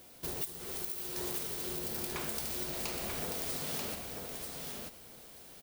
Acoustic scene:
elevator